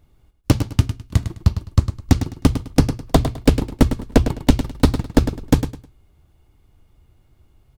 03 Basketball Dribbling - Fast
Dribbling a basketball rapidly.